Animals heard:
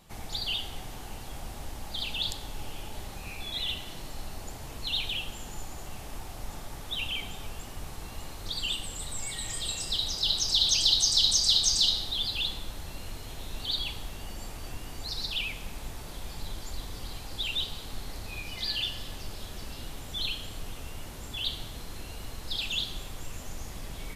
Black-and-white Warbler, Black-capped Chickadee, Ovenbird, Red-breasted Nuthatch, Red-eyed Vireo, Wood Thrush